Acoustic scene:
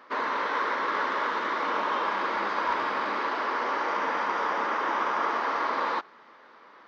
street